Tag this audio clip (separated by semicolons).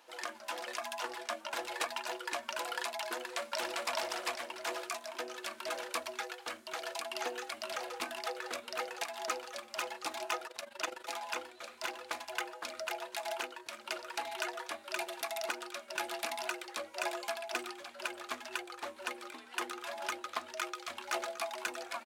angklung; ciptagelar; field-recording; harvest; jawa-barat; rural; sunda